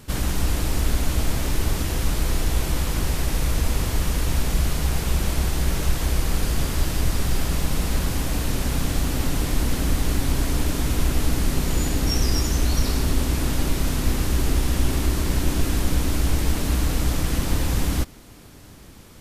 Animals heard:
Brown Creeper